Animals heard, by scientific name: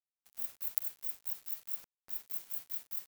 Rhacocleis baccettii